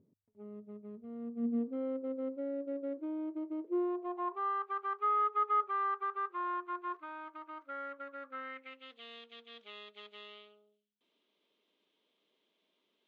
Sax Alto - G# Major
Part of the Good-sounds dataset of monophonic instrumental sounds.
instrument::sax_alto
note::G#
good-sounds-id::6636
mode::major
sax, neumann-U87, GsharpMajor, good-sounds, scale, alto